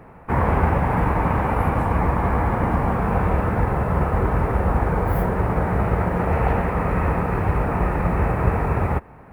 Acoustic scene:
street